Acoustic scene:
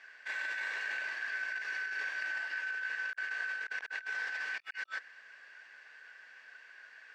kitchen